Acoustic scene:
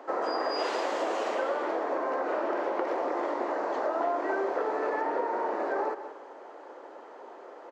street